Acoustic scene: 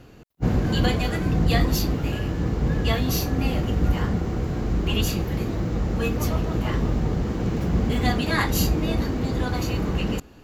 subway